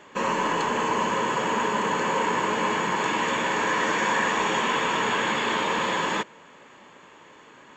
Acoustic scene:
car